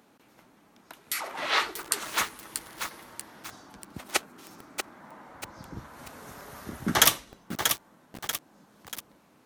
opening and closing window
closing, opening, window